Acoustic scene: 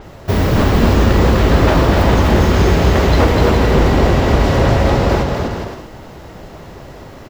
subway station